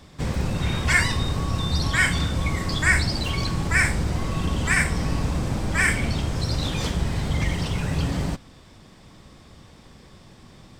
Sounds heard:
bird, wild animals, animal